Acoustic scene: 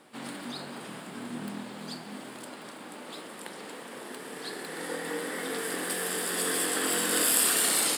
residential area